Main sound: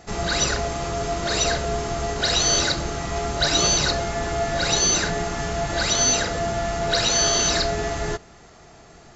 slide rail